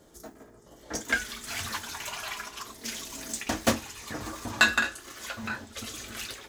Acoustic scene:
kitchen